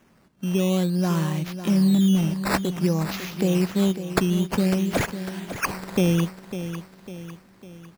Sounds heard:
female speech and woman speaking, speech, human voice